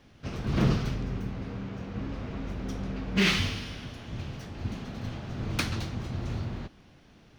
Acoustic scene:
bus